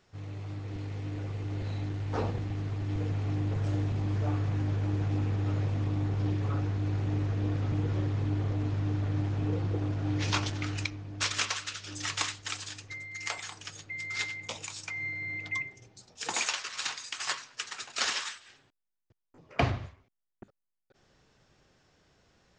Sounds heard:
cutlery dishes, microwave, wardrobe drawer open close